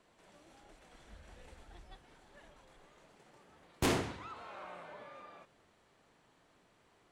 lewes bangs & cheers
Lewes bonfire night parade, England. Crowds of people dress in historic costumes and burn effigies of the pope and political leaders. Lots of bangs, fireworks going off, chanting, shouting.
lewes, crowd, fireworks, noisy, bangs, march, people, bonfire